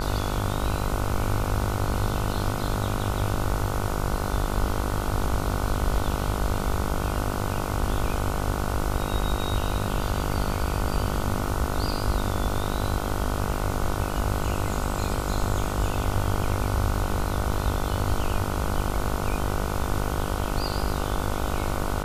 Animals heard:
Black-and-white Warbler, Eastern Wood pewee, Mourning Warbler, White-throated Sparrow